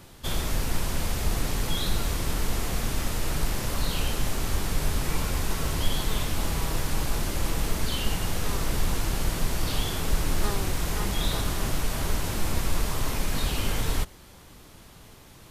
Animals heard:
Blue-headed Vireo, Swainson's Thrush